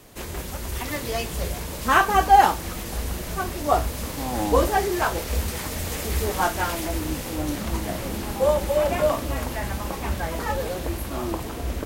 0186 Yeongdeungpo Market
Market. People talking in Korean, walking and doing things.
20120215
field-recording, voice, seoul, steps, korean, korea, water